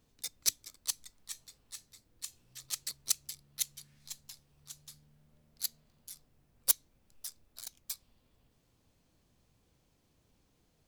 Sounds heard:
scissors, domestic sounds and home sounds